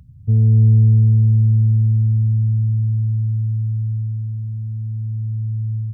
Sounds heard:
bass guitar, guitar, plucked string instrument, musical instrument, music